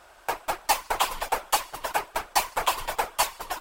140 BPM
Hardbass
Hardstyle